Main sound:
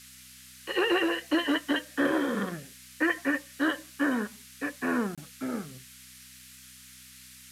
throat clearing